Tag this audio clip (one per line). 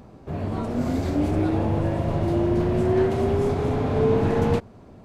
bus
field-recording
transportation